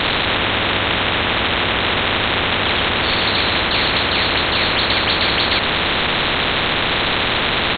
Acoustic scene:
park